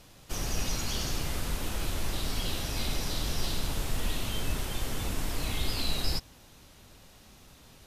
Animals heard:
Black-throated Blue Warbler, Chestnut-sided Warbler, Hermit Thrush, Ovenbird, Red-eyed Vireo